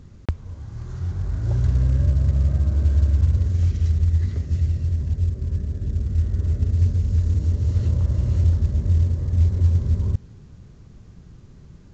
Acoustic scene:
car